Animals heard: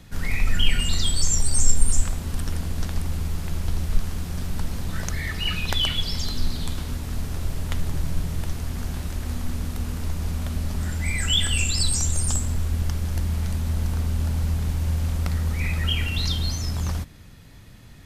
Blackburnian Warbler, Ovenbird, Swainson's Thrush